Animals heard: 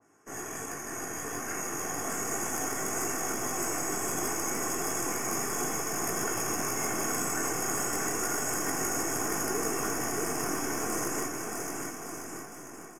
Amazonian Motmot, Hauxwell's Thrush, unidentified bird